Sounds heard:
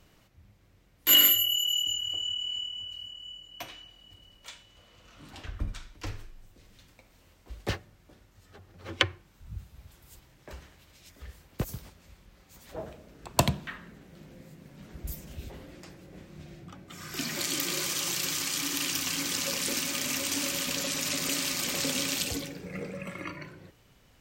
bell ringing, door open close, footsteps, light switch, running water